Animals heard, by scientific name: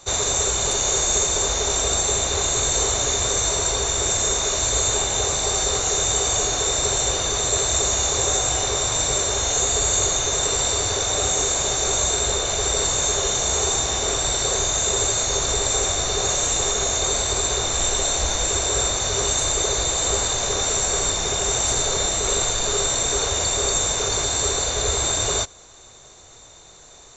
Boana faber